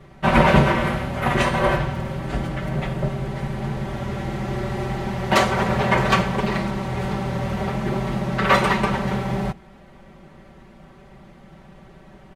Japan Matsudo 5thFloor AsphaltTruck
At 1:00AM (night) I heard some construction works going on down below. I recorded this from the 5th floor of a former love hotel in Matsudo, Chiba prefecture, Japan (just east of Tokyo). Heavy pieces of asphalt, broken from the street and lifted up into the a container truck. In one night they repaired the asphalt of a complete 100M long street.
Zoom H2n MS-stereo recording.
asphalt, breaker, bricks, Chiba, concrete, construction, construction-site, demolish, demolition, engine, excavator, field-recording, hacking, heavy, heavy-material, industrial, jack-hammer, Japan, Japanese, loading, machine, machinery, Matsudo, midnight, night, rumbling, shards, truck, unloading